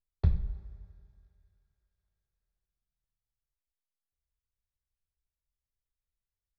Kick Of God Bed 037
drum, record, kit, god, trash, pack, kick, home